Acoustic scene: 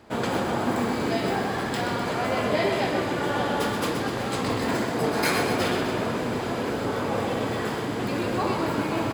crowded indoor